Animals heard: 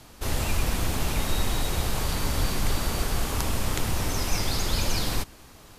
American Robin, Chestnut-sided Warbler, White-throated Sparrow